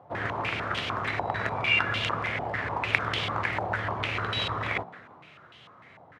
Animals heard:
Black-capped Chickadee, Wood Thrush